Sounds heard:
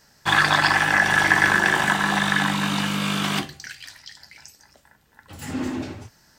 coffee machine, wardrobe drawer open close